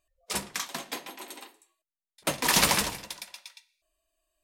Glass Door Open/Close
This was made recording doors around my university. I used a ZoomH1 and edited in Audition.
metal, doors, push, handle-bar, glass-door